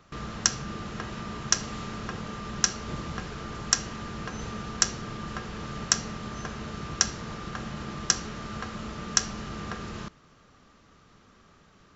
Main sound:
valve